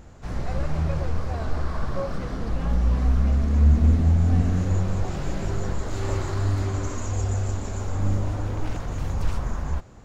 A simulation of the ATI System HPSS-16 Siren seen across the city of Nashville, TN with simulated scanner plus activation DTMF.